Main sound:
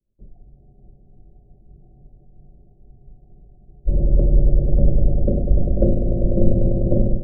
valve